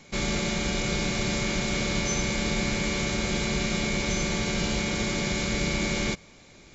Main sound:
pump